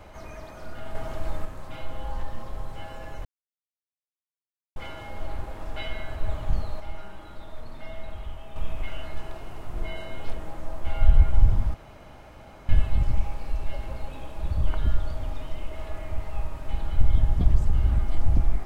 Palatino with background music
Inside the Palatino’s gardens we had a relaxed walking where we could find nice views and sounds. This one with a background choir music comin’ from the city.
Dentro de los jardines del Palatino nos relajamos paseando y encontramos bonitas vistas y sonidos. El que aquí escuchamos tiene un coro musical de fondo que llega desde la ciudad.
Recorder: TASCAM DR40
Internal mics
Ambiente, Background, Birds, City, dr40, Field-recording, Garden, handheld-recorder, Jardines, Landscape, Music, Palatino, Roma, Rome, tascam, travel